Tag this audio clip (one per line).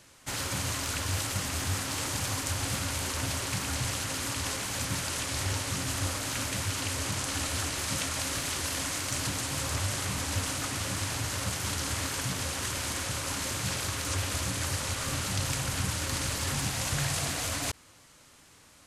animals
field-recording